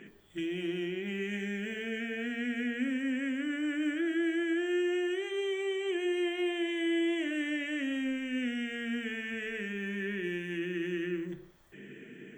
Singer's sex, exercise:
male, scales